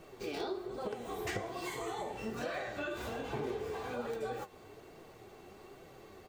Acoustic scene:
cafe